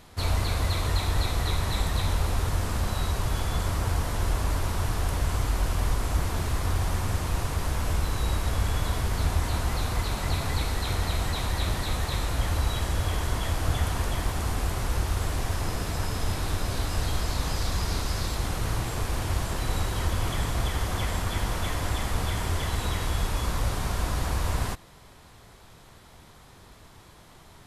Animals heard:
Black-capped Chickadee, Northern Cardinal